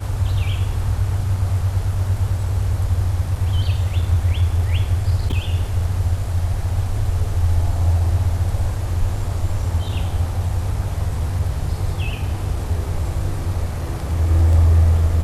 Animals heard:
Northern Cardinal, Red-eyed Vireo